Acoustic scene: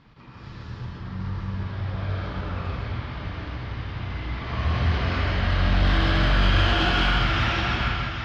residential area